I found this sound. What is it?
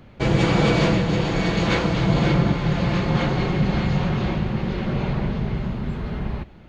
Distant-Traffic-Woodland-Birds-and-Jet-Airliner
Woodland Birds chirp and Tweet as Jet Airliner flys overhead
Distant, Traffic, Woodland-birds